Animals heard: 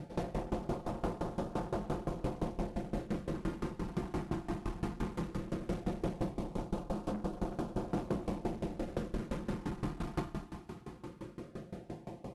Ovenbird